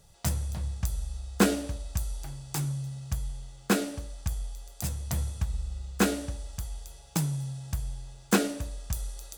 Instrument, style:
drum kit, soul